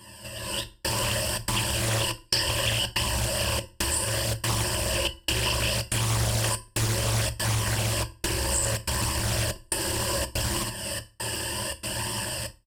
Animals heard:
Azara's Spinetail, unidentified bird